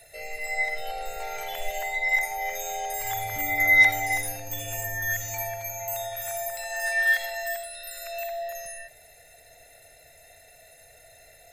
magical-background
Original effects were reversed, pitch-shifted, slowed down etc.. Used as background for a production of A Midsummers Night Dream.
background, dreamlike, magic, sparkly